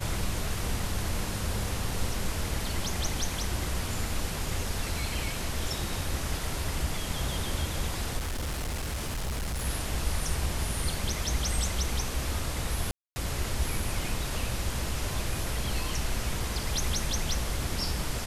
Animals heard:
House Wren